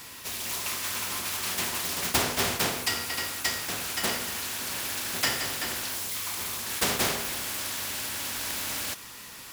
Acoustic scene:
kitchen